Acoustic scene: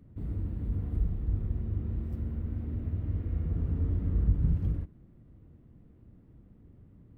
car